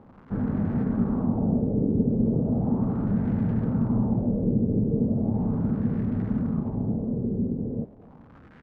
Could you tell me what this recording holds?
This is a sound I recorded at "Bobigny-Pantin-Raymond Queneau" subway station in the outskirts of Paris. There is a very interesting acoustical phenomena happening there each time a train leaves the station haeding to Bobigny: a few seconds after the train has left the platform, a huge, dark and overwhelming "roar" can be heard in the tunnel. I don't think this is unique, but it certainly is fun to listen to (!) Recorded with a zoom h2n in X/Y stereo mode.